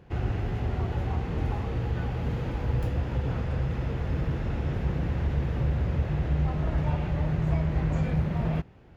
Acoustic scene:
subway